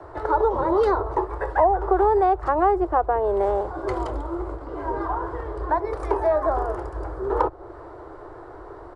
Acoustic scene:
park